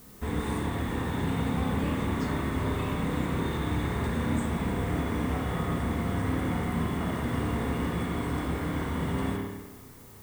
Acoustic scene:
subway